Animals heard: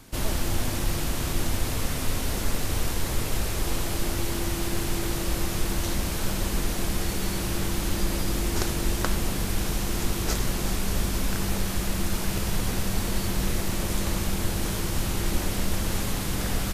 Black-throated Green Warbler